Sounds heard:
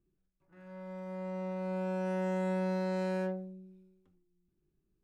bowed string instrument, musical instrument, music